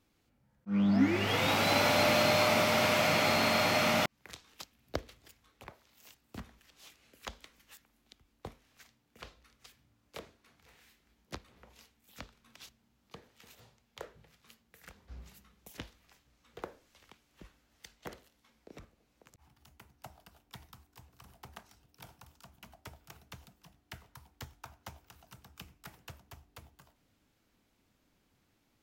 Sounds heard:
footsteps, keyboard typing, vacuum cleaner